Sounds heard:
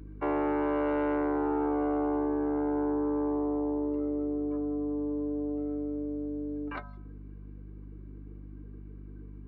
guitar, plucked string instrument, musical instrument, music